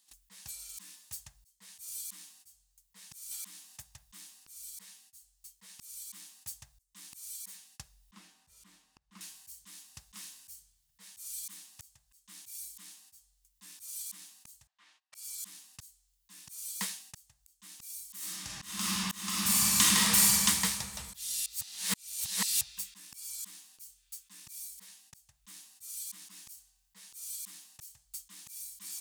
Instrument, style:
drum kit, afrobeat